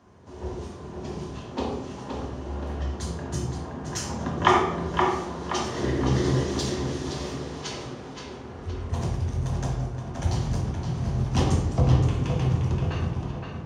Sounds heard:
footsteps, keyboard typing, light switch